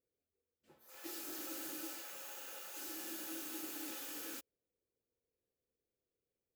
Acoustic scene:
restroom